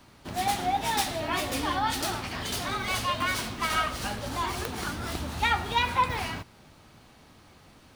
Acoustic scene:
park